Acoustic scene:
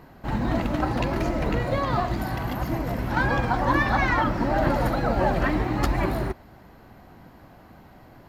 park